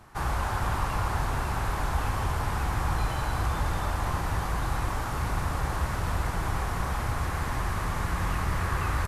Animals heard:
Black-capped Chickadee, Northern Cardinal